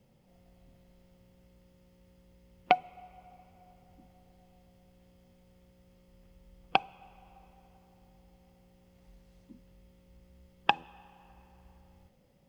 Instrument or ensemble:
electric guitar